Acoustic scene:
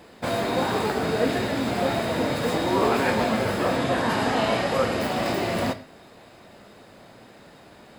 crowded indoor